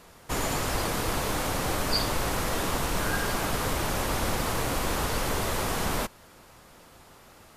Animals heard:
Dusky Flycatcher, Mountain Chickadee, Mountain Quail